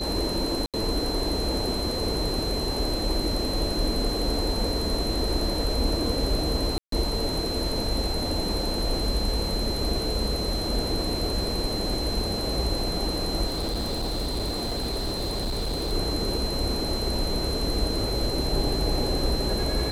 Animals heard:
White-breasted Nuthatch